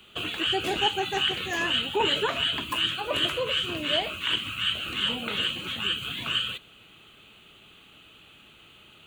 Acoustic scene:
park